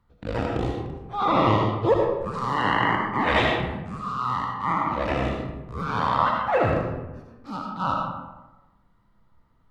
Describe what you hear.
Rubber Squeak Type 07 192 Mono
Using a wet rubber sandal to produce a range of different rubber squeaks. Intended for foley but possibly useful for more abstract sound design & creatures.
comical, creak, formant, rubber, squeak, squeaking, squeaky, vowel, wet